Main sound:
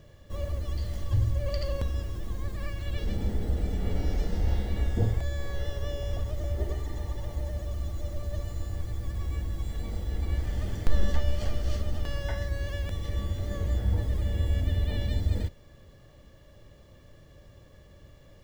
mosquito